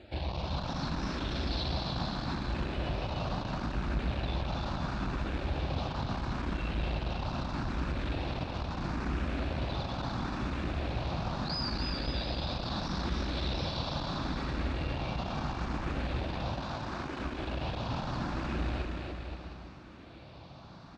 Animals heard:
Blue-headed Vireo, Eastern Wood pewee, Hermit Thrush, Ovenbird, Red-eyed Vireo